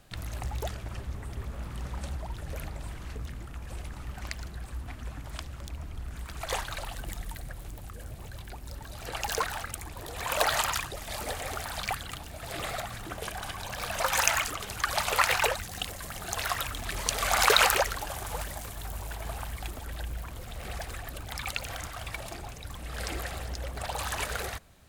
dramalj croatia beach
Recorded on the beach of Dramalj, Croatia at around midnight, on 2007-06-25. You can hear the water lashing the rocks and some city noise. This sample is made from about 7 separate recordings.
Location (recordings were made around here, but at night):
Recorded using Rode NT4 -> custom-built Green preamp -> M-Audio MicroTrack. Unprocessed.